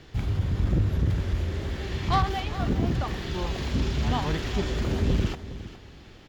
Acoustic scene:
street